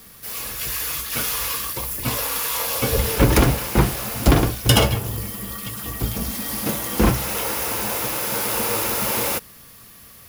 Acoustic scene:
kitchen